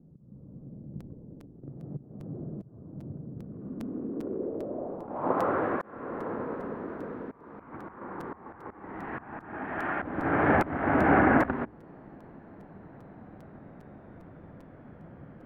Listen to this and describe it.
fw-audio-raw
Tascam TM-2X X-Y DSLR mics recording some fireworks and finale. Decay in valley. Pretty cool,, raw, no efx.